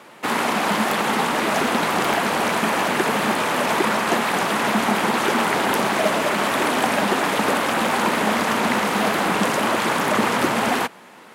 0285 Cheonggye stream 3
Water from Cheonggyecheon stream.
20120608